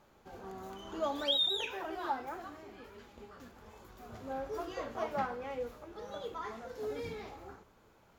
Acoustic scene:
crowded indoor